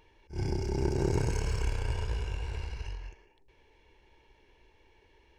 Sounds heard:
growling, animal